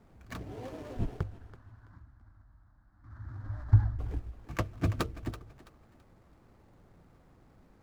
Seat belt unbuckle & buckling
seatbelt, safety, belt, car, click, unclick, buckle, unbuckle